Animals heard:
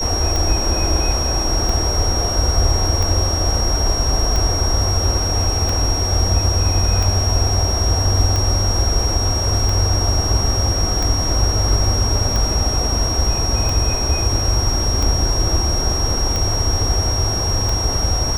Tufted Titmouse